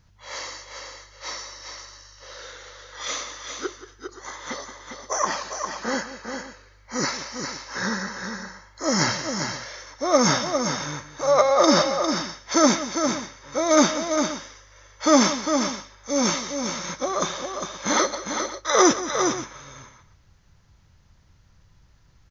Hard Breathing / Painful
Heavy breathing. Man in pain or with a heart attack.